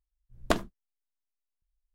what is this
Salto En madera
jumping on wood
jump, wood, hit